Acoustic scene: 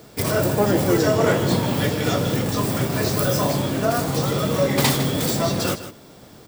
crowded indoor